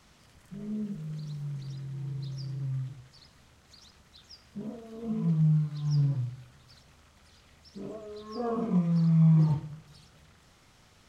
Lion roaring
You hear a lion, raven and some water.
bellow, cat, field-recording, lion, lions, roar